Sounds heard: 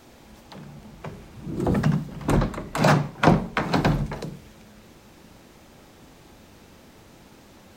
window open close